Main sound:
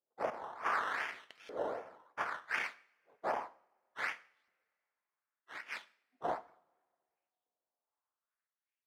sniff